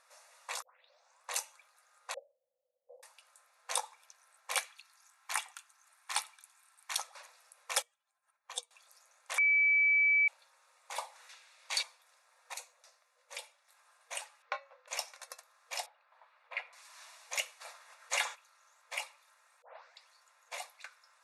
Descaling Espresso Maker
descaling my espresso maker. Weird sound!
descaling, drip, drips, plop, rhythm, splash, water, watery, wet